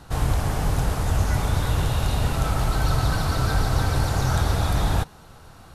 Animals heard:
Canada Goose, Swamp Sparrow